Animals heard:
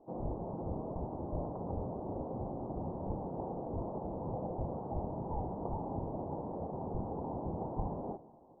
Black-faced Antthrush, Black-tailed Trogon, Dusky-capped Greenlet, Dusky-throated Antshrike, Hauxwell's Thrush, Long-winged Antwren